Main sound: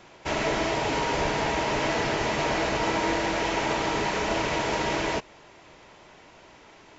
fan